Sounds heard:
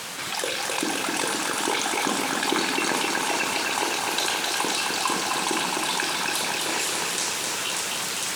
dog, domestic animals and pets, animal